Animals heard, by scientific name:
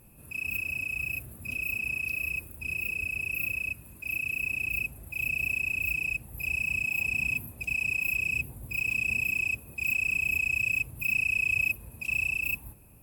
Oecanthus pellucens